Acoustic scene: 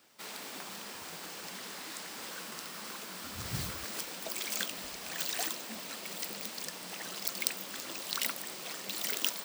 park